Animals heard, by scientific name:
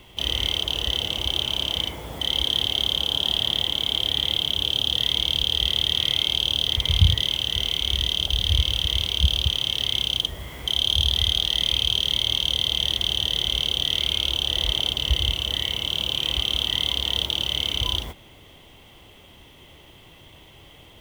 Gryllotalpa vineae